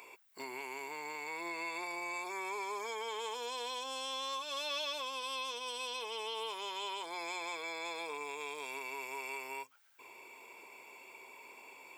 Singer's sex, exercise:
male, scales